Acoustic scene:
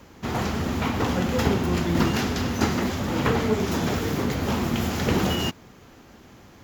subway station